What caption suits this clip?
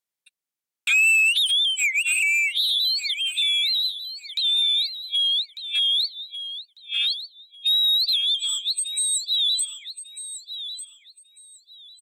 Alien birds warbling.